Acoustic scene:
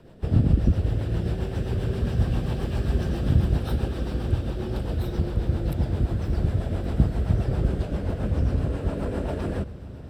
residential area